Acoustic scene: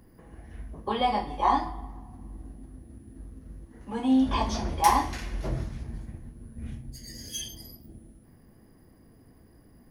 elevator